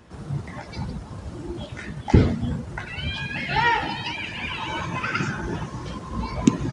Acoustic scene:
residential area